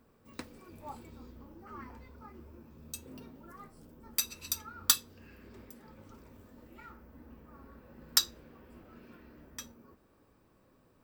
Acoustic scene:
kitchen